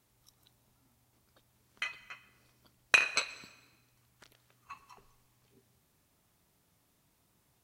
eating cheese and crackers carolyn
Cheese on rice crackers nice and crunchy - this is the raw noise recorded in mono and doubled over to stereo on audacity for you to play with.
You may use this for anything provided it is not graphic or porn! Comment here so I can check out your work! Have fun.
chewing, crunch, crunching, eating, food, munching